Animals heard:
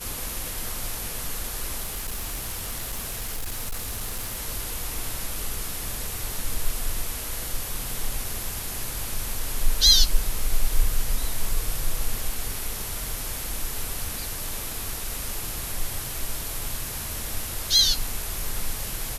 Hawaii Amakihi